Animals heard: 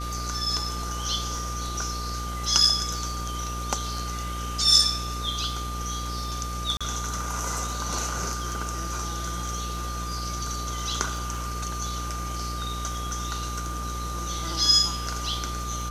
Apapane, Hawaii Creeper, Iiwi